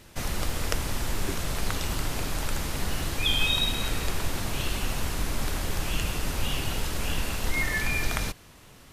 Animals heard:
Great Crested Flycatcher, Red-eyed Vireo, Wood Thrush